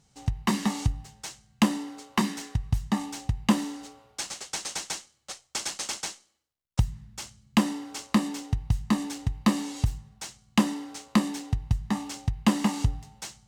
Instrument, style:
drum kit, funk